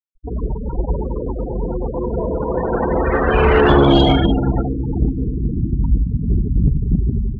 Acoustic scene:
street